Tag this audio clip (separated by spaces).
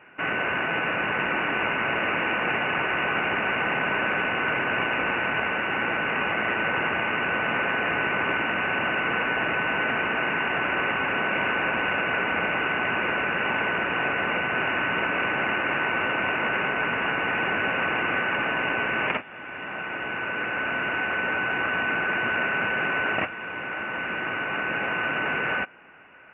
psk old static ham radio 31 amateur